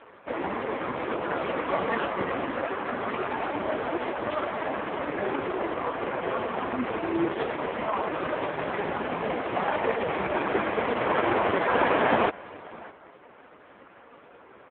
4ch surround recording of the Ulica branitelja Dubrovnika in Dubrovnik / Croatia. It is early afternoon in high summer, lots of traffic, cars scooters, buses and pedestrians, are passing.
Recorded with a Zoom H2.
These are the REAR channels of a 4ch surround recording, mics set to 120° dispersion.